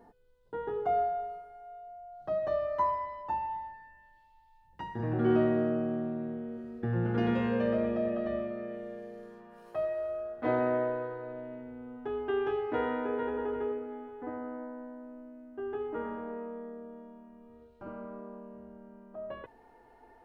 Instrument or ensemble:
solo piano